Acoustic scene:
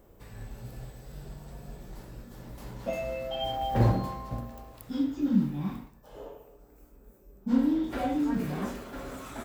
elevator